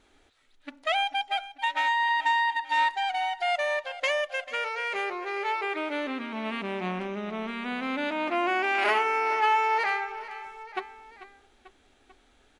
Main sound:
saxophone